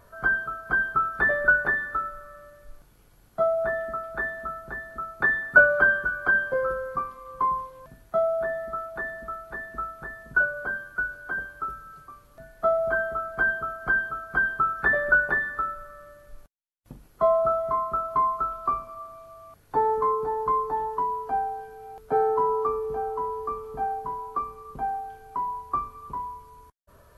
Peaceful Piano Loop
Recoded on a Razer mini.
Piano, Peaceful, Ambiance, atmosphere, Loop